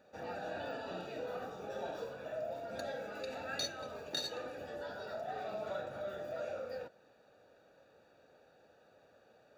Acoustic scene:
crowded indoor